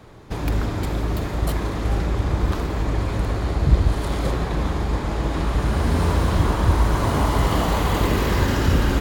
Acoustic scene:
residential area